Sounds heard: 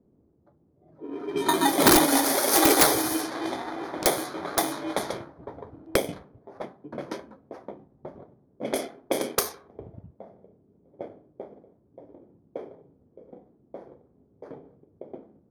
footsteps, light switch, toilet flushing